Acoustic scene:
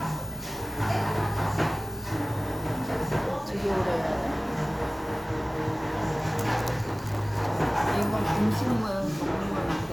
cafe